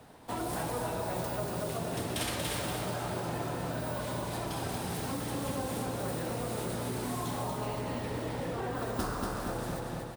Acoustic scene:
crowded indoor